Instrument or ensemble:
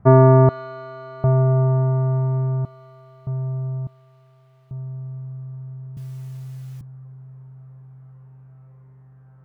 fm piano